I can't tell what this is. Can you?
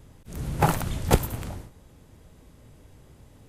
Two footsteps on gravel.
step, walk, gravel, steps